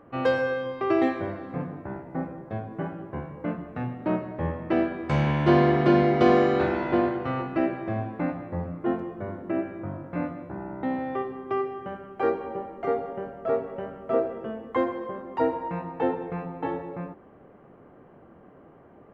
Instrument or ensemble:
solo piano